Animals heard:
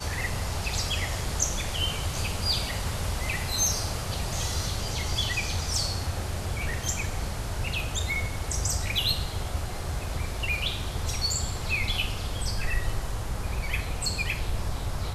Gray Catbird, Ovenbird